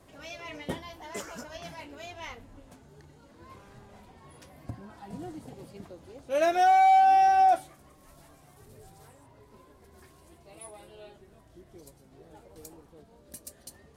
grabación de un tianguis (mercado móvil) en méxico. recording of a mexican flea market.
tianguis, flea, mercado, people, gente, calle, market